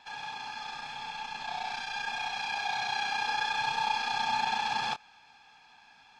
seeing the dead body and realizing that's what it is and you're going to die next
scary build.
Created with Omnisphere 2 in August 2017 using ableton for a suspense film I did Sound Design for.
delusion, imminent, imaginair, slow, thrill, dramatic, cinematic, terror, build, sinister, terrifying, movie, bogey, impending, frightful, fearing, macabre, anxious, film, suspense, threatening